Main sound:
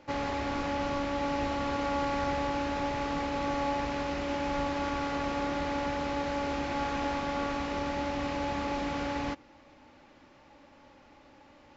fan